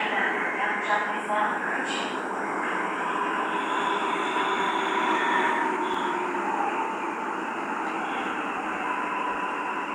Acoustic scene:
subway station